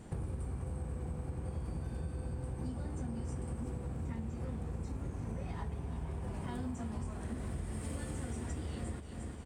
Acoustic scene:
bus